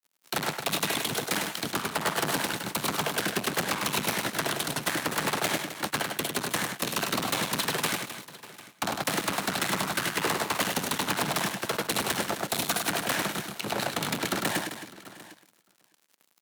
Keyboard Typing
Sounds of typing on a keyboard
laptop, office, typing, computer, PC, MacBook, keystroke, keyboard, keyboard-typing